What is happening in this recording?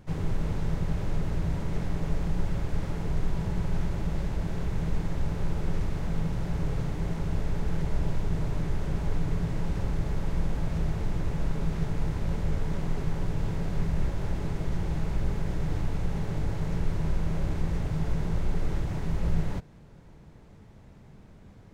soundscape: indoor01
This is a recording of an indoor soundscape using the primo EM172 electret mic elements through a Zoom H4N handheld recorder in the plug in power mic jack.